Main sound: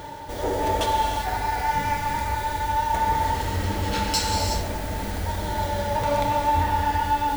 mosquito